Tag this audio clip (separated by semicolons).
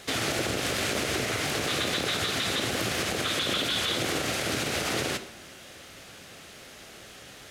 raindrop; Ubud; ambient; terrace; tropics; paddy; frog; Bali; tropical; shower; Indonesia; rice; night; Asia; peaceful; rain; meditation